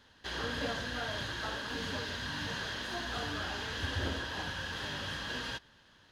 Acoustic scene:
cafe